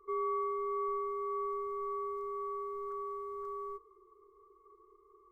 Pentatonic Bowl #3 Sample 2
Pack Contains:
Two 'drones' on a 11 inch diameter etched G2 pitch Himalayan bowl; a shorter drone on the bass and a longer drone with both bass and first overtone. Droning done by myself in my home.
Also contains pitch samples of a 5 bowl pentatonic scale singing bowl set of old 'cup' thado bowls, assembled by myself. Each sample contains both a struck note and a droned note. Some bowls have more than one sample for no particular reason. All performed by myself.